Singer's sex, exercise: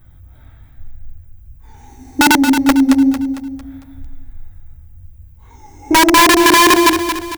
male, long tones